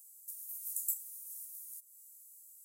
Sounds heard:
footsteps